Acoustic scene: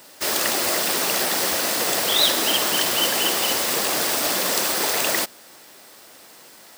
park